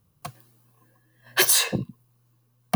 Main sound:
sneeze